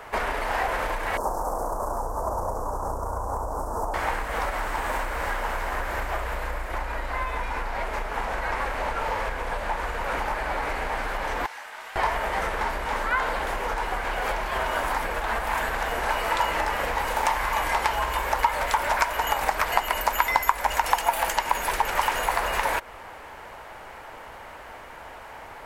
LA RAMBLA street ambience horse and chariot barcelona
This recording is done with the roalnd R-26 on a trip to barcelona chirstmas 2013.
street, cars, people, car, city, f, field-recording, traffic